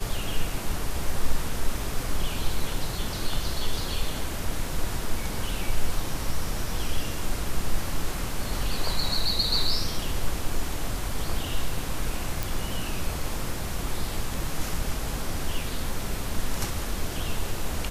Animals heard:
Black-throated Blue Warbler, Ovenbird, Red-eyed Vireo